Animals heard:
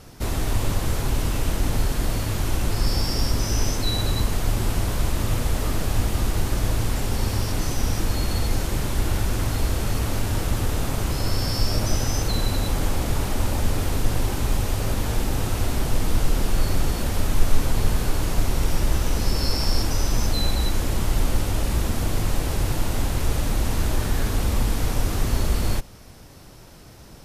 Black-throated Green Warbler